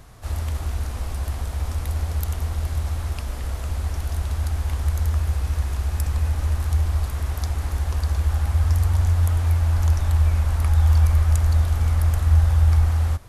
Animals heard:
Northern Cardinal